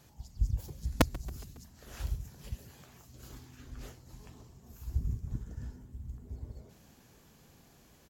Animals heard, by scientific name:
Gomphocerus sibiricus